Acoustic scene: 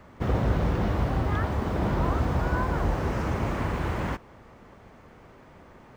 street